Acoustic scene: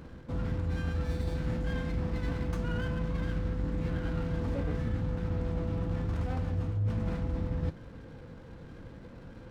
bus